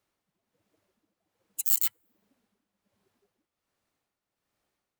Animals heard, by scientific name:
Incertana incerta